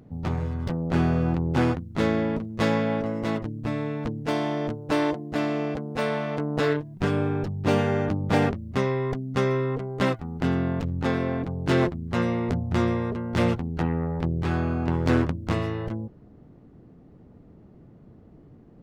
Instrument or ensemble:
acoustic guitar